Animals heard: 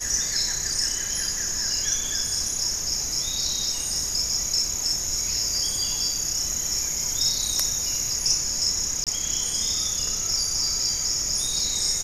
Buff-throated Woodcreeper, Hauxwell's Thrush, Piratic Flycatcher, Undulated Tinamou